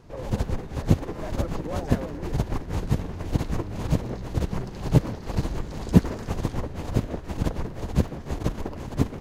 Recorder in pocket
Recorder moving with a moving body that has it in a pocket. Recorded with a Zoom H2.